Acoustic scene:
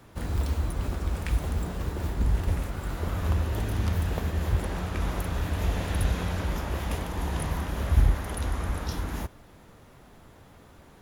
residential area